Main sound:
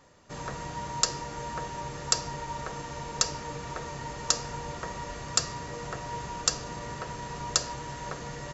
valve